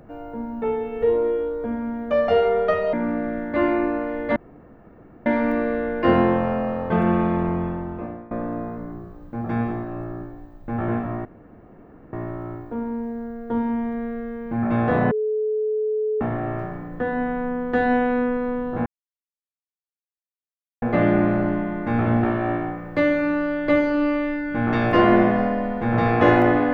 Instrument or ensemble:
solo piano